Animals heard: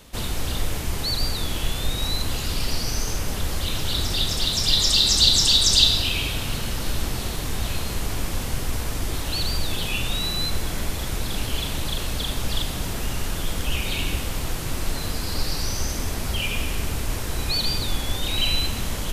Black-throated Blue Warbler, Eastern Wood pewee, Ovenbird, Red-eyed Vireo